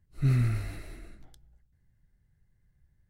12.5-Mmm(romantico)
Una persona haciendo un Mmmmm
Mmmm, Pensando, Thinking